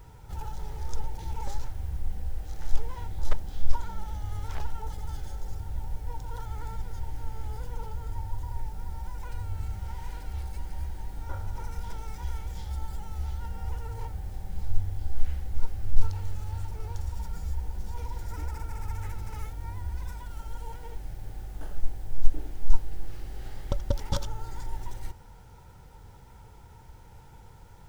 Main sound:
mosquito